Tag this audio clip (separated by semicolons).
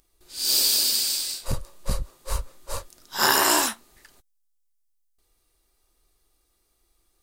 cleaning; dental; hygiene; water